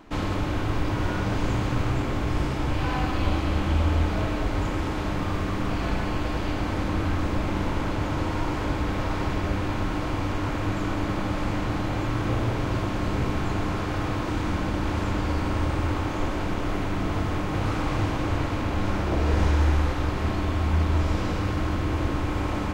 Thailand hotel hallway heavy some ventilation +distant city skyline, traffic, hotel activity, birds, voices, guy walk by and doors open, close